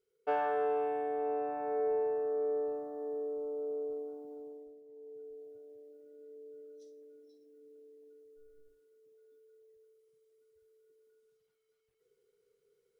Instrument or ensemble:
strumstick